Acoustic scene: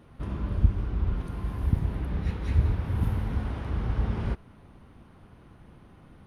street